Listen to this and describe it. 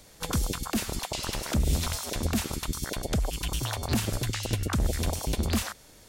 A small chunk of my newest Dub Stuff in perfect Loop Format.